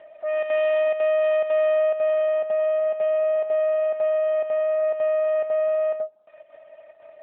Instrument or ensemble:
french horn